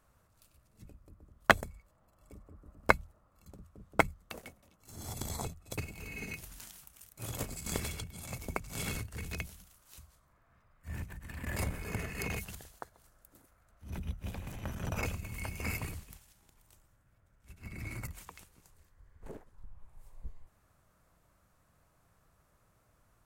Brics grinding together